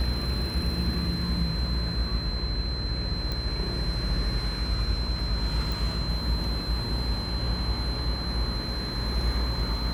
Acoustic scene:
street